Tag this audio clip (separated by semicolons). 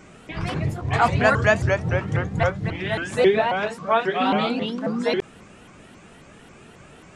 bored; free; fun; random; saturday; silly; sound; techno